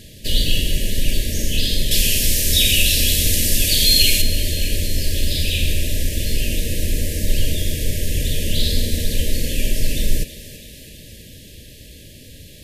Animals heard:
Red-eyed Vireo